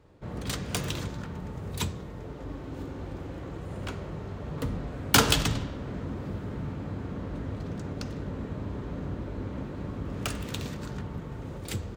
A heavy-duty studio door opening and closing from a loud, ambient hallway.